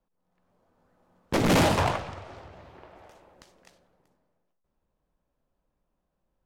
2nd explotion recorded for a conceptual artist, less reverb/ 2da explosion grabada para una artista conceptual, tiene menos reverb.
bomb, boom, detonation, explosive, explotion